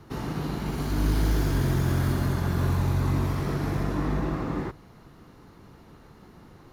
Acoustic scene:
residential area